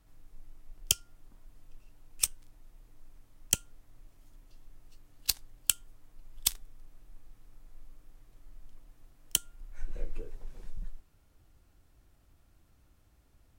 Flicking a Lighter